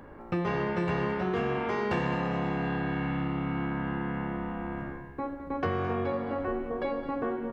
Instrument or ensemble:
solo piano